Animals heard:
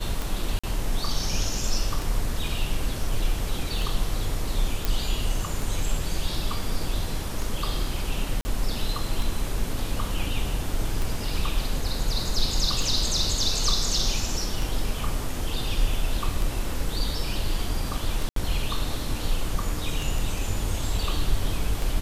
Black-throated Green Warbler, Blackburnian Warbler, Northern Parula, Ovenbird, Red-eyed Vireo, Unknown Mammal